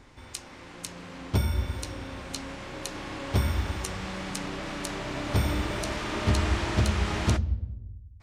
This is a "recreation" of the sounds heard at the beginning of the "Alice in Wonderland" Superbowl TV spot. I used Jobro's Cinematica 7 in reverse and Timbre's Bass Drum and Discordant Bells. The ticking sound I made by tapping a pen. I recorded the full "ticking track" (up to :17 in the spot) but didn't have the string hits to make it sound good.
bass, drums